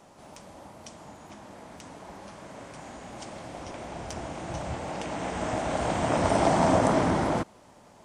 WS 30142 politiestation vlaggemast 02
on the 5th of october 2009 i recorded in leiden, a small town in the netherlands a street with the sound of a rope constantly hitting a flagpole. the noise stops slightly as if it is scared away by the passing car. then it starts again. recorded with my small olympus but with a fairly good sony microphone.
quiet, rope, one, car, street, town, flagpole, small